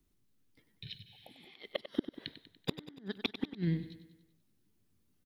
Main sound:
throat clearing